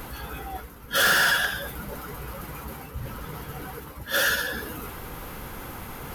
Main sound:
sigh